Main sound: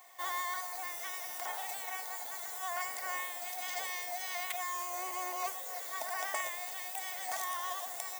mosquito